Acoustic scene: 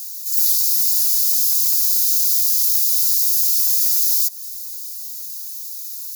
restroom